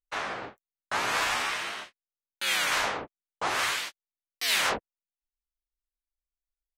Heavily processed own voice sample that resembles some kind of increase/decrease effects or short laser energy beams.
Edited with Audacity.
Plaintext:
HTML: